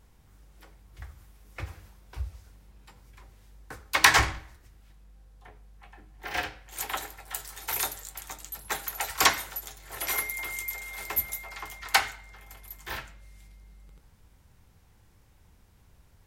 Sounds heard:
door open close, footsteps, keychain, phone ringing